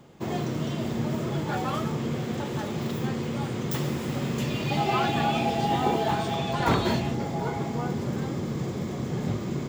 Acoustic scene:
subway